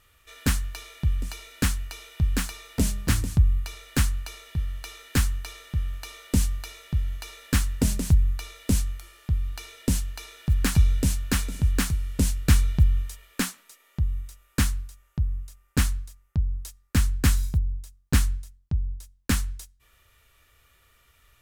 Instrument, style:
drum kit, rock